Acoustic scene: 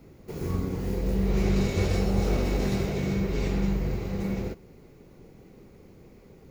elevator